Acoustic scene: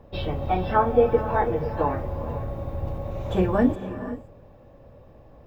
bus